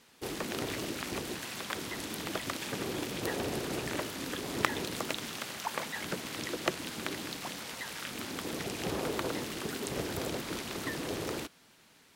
Rainy day in the marshes of Donana, S Spain. Distant bird calls, raindrops on the windscreen over the mics, and wind rumble. Sennheiser MKH60 + MKH30 into Shure FP24 preamp and Olympus LS10 recorder. Decoded to Mid Side stereo with free Voxengo VST plugin